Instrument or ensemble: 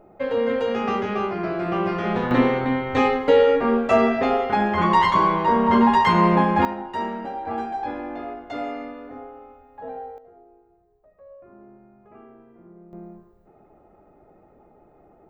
solo piano